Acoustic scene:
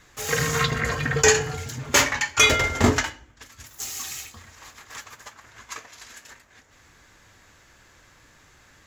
kitchen